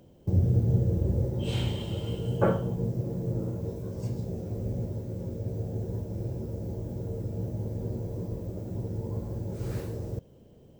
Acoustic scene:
car